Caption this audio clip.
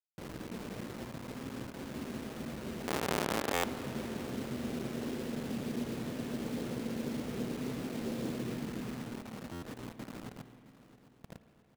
Machine learning - 2
send something through a grain delay, cranked up the feedback and put a limiter after it in the chain, in order to protect my ears.
daw, delay, fx, grain, low-frequent, oppressive